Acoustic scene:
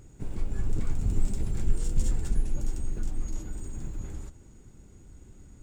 bus